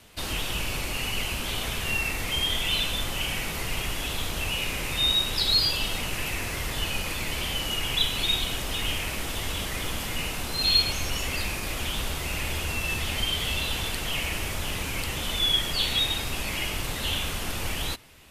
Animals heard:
American Robin, Hermit Thrush